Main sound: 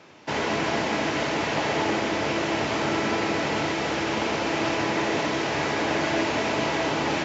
fan